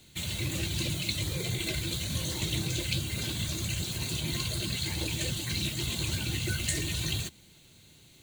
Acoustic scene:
park